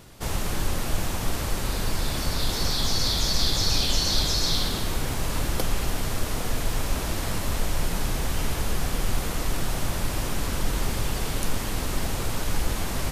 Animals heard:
Ovenbird